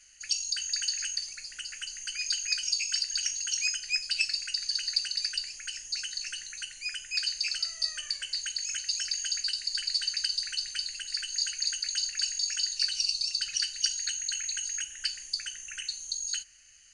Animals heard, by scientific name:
Dendropsophus nanus, Leptodactylus podicipinus, Physalaemus albonotatus